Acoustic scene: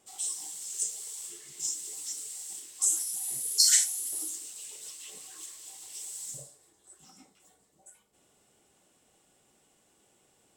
restroom